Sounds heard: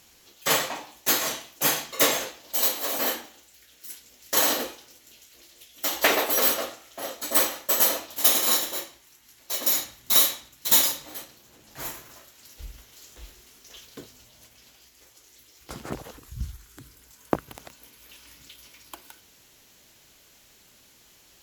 cutlery dishes, footsteps, light switch